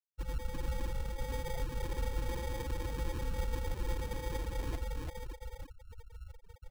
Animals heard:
Northern Cardinal